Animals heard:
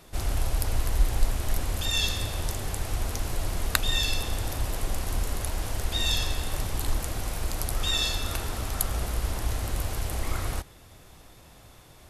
American Crow, Blue Jay, Red-bellied Woodpecker